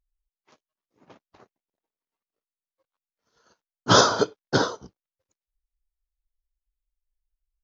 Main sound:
cough